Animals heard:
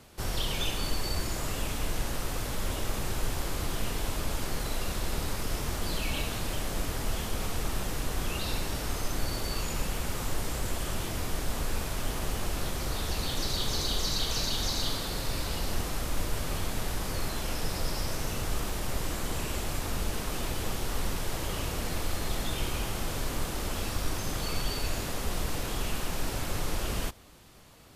Black-and-white Warbler, Black-throated Blue Warbler, Black-throated Green Warbler, Blackburnian Warbler, Ovenbird, Red-eyed Vireo